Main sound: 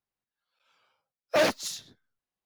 sneeze